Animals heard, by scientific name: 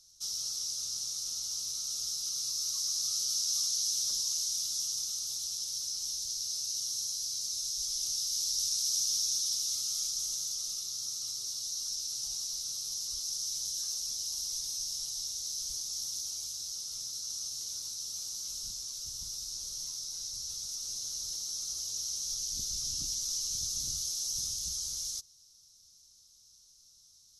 Magicicada cassini